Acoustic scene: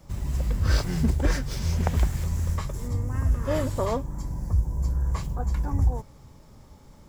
car